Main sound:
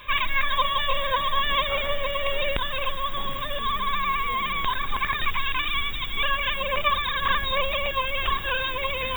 mosquito